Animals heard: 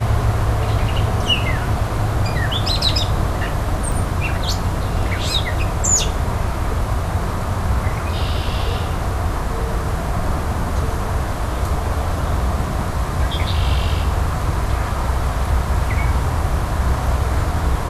Gray Catbird, Red-winged Blackbird